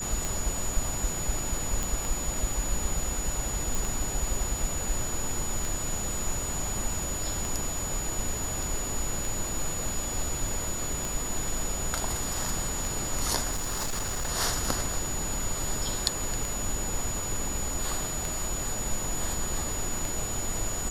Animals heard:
Blackburnian Warbler, Hairy Woodpecker